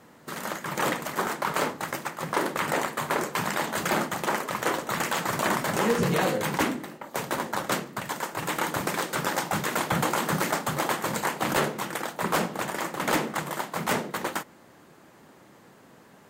Cloggers clogging in Lincoln, Nebraska
The sound of cloggers performing in Lincoln, Nebraska on January 27, 2017.
cloggers, clogging, dance, Lincoln-Nebraska, tap-dancing